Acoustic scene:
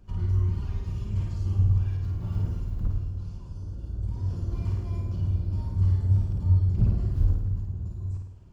car